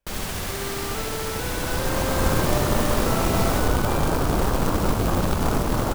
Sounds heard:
wind instrument and woodwind instrument, musical instrument, music